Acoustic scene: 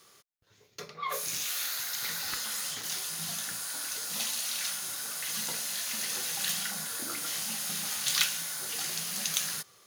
restroom